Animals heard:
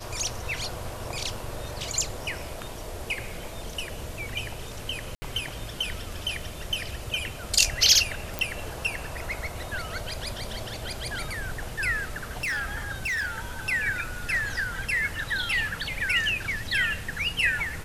Red-and-yellow Barbet, Red-backed Scrub-Robin, Spotted Morning-Thrush, White-browed Sparrow-Weaver